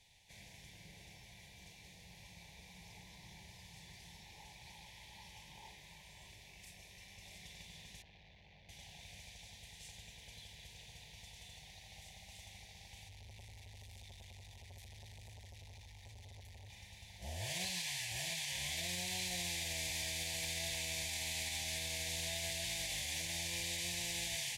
Strimmers And Chainsaw 2
A stereo field-recording of some strimmers and a chainsaw clearing a plot of land of brushwood and small trees. Rode NT-4 > FEL battery pre-amp > Zoom H2 line in.
chainsaw, field-recording, machinery, stereo, strimmer, trees, wood, xy